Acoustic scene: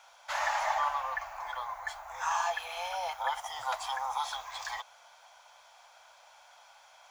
car